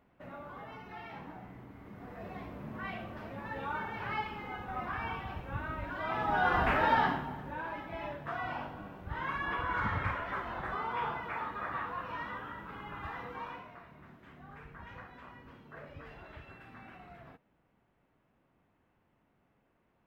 Japanese drinking game
A drinking game from a bar in American Village in Okinowa.
Freelance Android developer and indie game dev.
ambiance, ambient, field-recording, japan, street